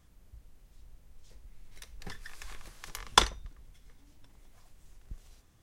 A folding chair being set up and closed. Creaks, clinks, and slams. Recorded on Zoom H1n